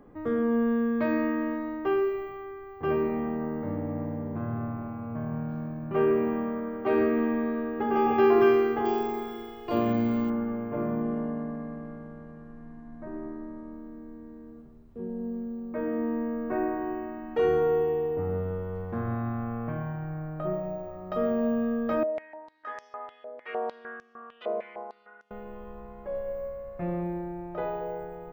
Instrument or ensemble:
solo piano